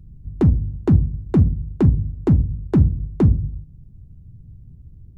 synth kick boom dof
electronic, kick